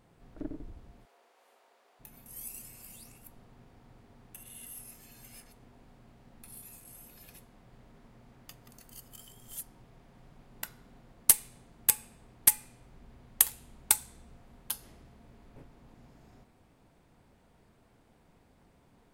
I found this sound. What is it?
Knife Sharpening
Two kitchen knives sharpening then clinking against each other.
draw, scrape, Sword, Clinking, percussion, kitchen, Sharpening, knife, hit, metal, Sharp